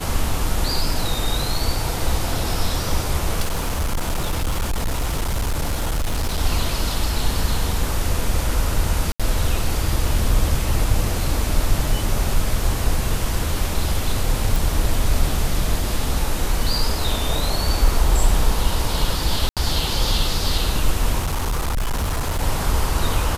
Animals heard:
Black-throated Blue Warbler, Blue-headed Vireo, Eastern Wood pewee, Ovenbird, White-throated Sparrow